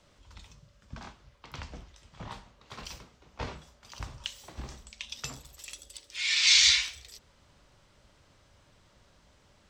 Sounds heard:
footsteps, keychain